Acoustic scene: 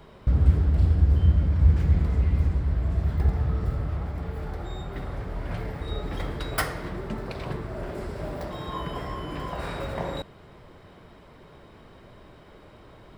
subway station